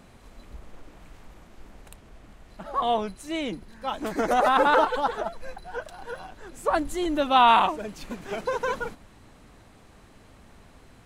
130809-Fishing in the night at HuaLian
use my H6 recorder. XY Stereo. In Taiwan's some nature way.
asia, travel, beach